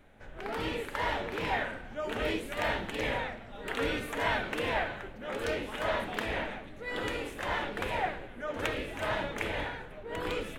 Release Them Here: Sea-Tac Airport Travel Ban/Immigration Protest
"Release them here..."
(That moment when an imperfect announcement cuts off a a medley of chants and brings good news)
Field/protest recording
Sea-Tac Airport, Seattle, WA, US
Immigration/Travel Ban Protest
1/28/2017?
Source:
DPA 4060 mics (used as binaural) -> Sound Devices 702
chant, field-recording